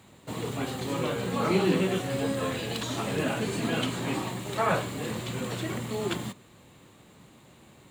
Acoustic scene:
crowded indoor